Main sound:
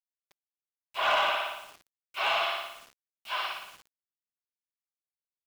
sniff